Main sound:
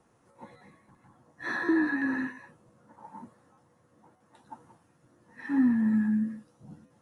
sigh